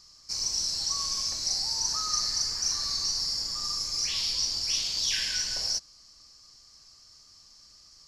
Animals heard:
Dusky-capped Greenlet, Hauxwell's Thrush, Purple-throated Fruitcrow, Red-necked Woodpecker, Screaming Piha